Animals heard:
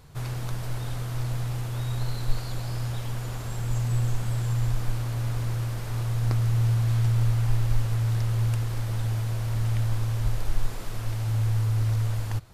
Black-throated Blue Warbler, Blackburnian Warbler, Golden-crowned Kinglet